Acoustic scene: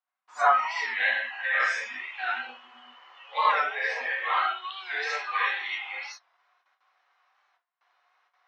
cafe